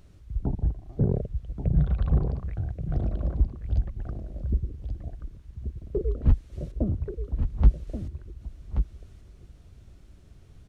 My gut was particularly loud after eating lasagna, so I figured I’d get some cool sound bites by pressing the microphone end into my gut.
Body, Digestion, Intestinal